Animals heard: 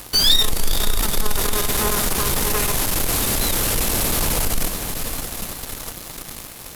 Hawaii Amakihi